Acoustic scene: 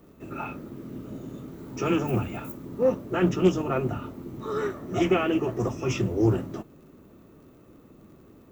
car